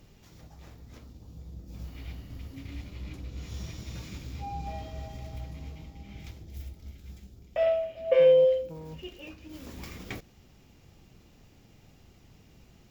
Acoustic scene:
elevator